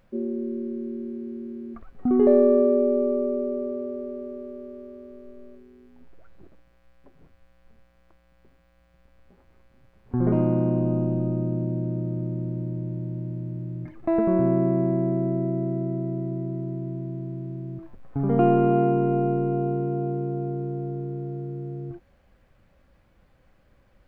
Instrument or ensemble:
electric guitar